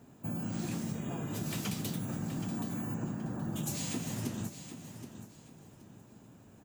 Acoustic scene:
bus